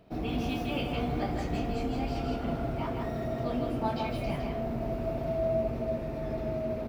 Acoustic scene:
subway